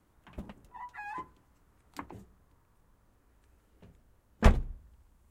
Opening and closing car door little screeching